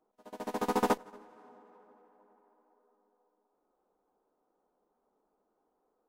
140 BPM FX Dubstep Chopper Twist
Genre: Dubstep
Type: FX
Made with NI Massive